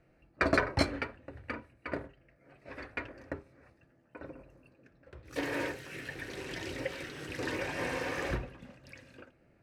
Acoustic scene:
kitchen